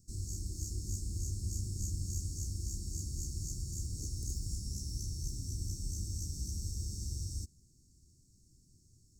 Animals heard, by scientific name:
Megatibicen pronotalis